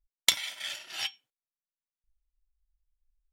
Sliding Metal 01
metal, shiny, shield, clang, steel, blacksmith, iron, slide, rod, metallic